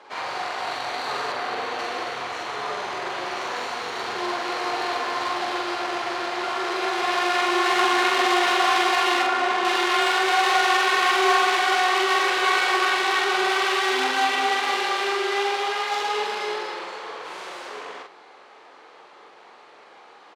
railway station 2
Krakow railway station ambience
rail, railway, railway-station